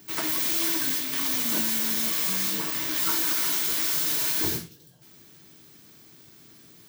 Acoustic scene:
restroom